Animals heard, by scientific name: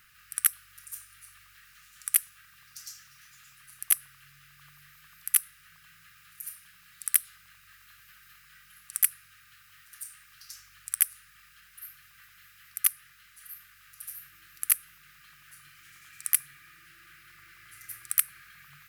Parasteropleurus perezii